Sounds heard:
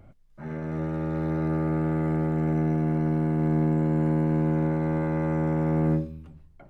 bowed string instrument, musical instrument, music